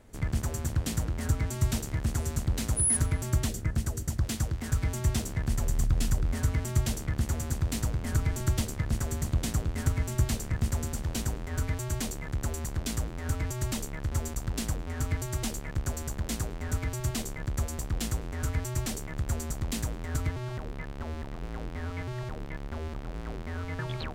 silly acid track I made with ms20, tr606, mc505 and x0xb0x